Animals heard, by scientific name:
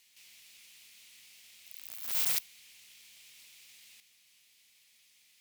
Poecilimon artedentatus